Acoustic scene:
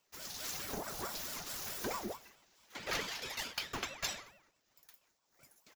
kitchen